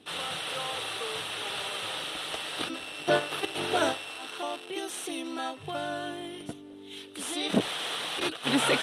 A clip of me turning on my radio and scrubbing through the frequencies. Includes button presses, turning the radio on and off, and setting up the tuner.